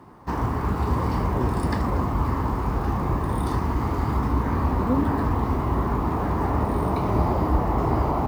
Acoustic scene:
park